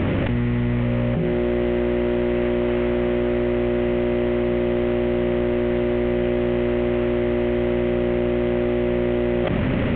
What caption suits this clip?
Older style Fluorescent Lamp with an inductive ballast in my workshop starting up at about 0°C
Recorded on a Zoom H4n using built-in mics and amplified in Audition by +15dB
You can easily decrease the volume if you want to just use it for ambiance.